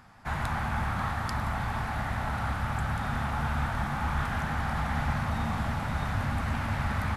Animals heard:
Blue Jay